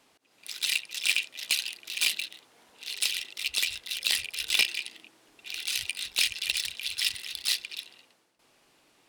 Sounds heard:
rattle